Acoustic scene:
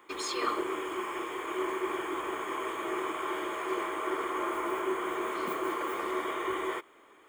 car